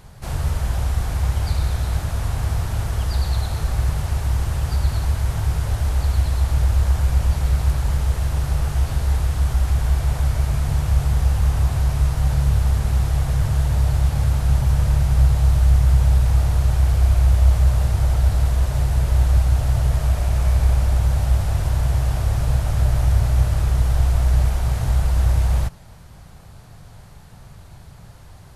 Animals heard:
American Goldfinch